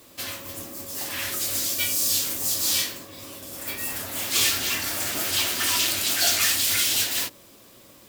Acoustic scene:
restroom